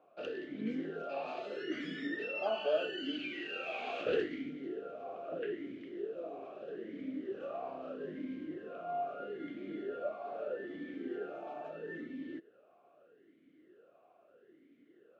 in front of pharmacy in Kotor 08.05.16
08.05.2016: one of narrow streets of Kotor in Montenegro. Ambience of 1 street (Istoc-Zapad) in front of the pharmacy. The jack russel terrier perspective. Recorder marantz pmd661 mkii + shure vp88 (no processing).
ambience, atmosphere, field-recording, Kotor, Montenegro, music, soundscape, street